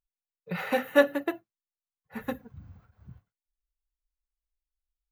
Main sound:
laughter